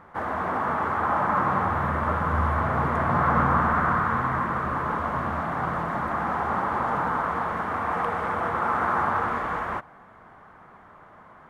Roadside Parking Lot 1
Cars can be heard driving by, along with a faint humming with from some machinery and a small amount of wind. There is also some faint talking, laughing and coughs from a group in one of the apartment buildings, which can add to the effect. There are two instances when cars drive into the parking lot (about at 3:20 and 3:40), and shortly afterward a person walks by the mic. Recorded with the microphone of a Nikon Coolpix camera.